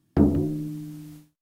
Tape Hand Drum 13
Lo-fi tape samples at your disposal.
Jordan-Mills, collab-2, drum, hand, vintage, mojomills, lo-fi, lofi, tape